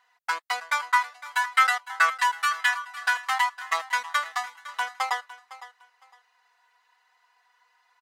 TR LOOP 0409
loop psy psy-trance psytrance trance goatrance goa-trance goa
goa, trance, goatrance, psy, psy-trance